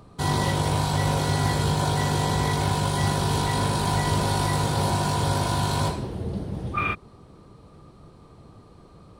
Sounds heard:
bell ringing, coffee machine, microwave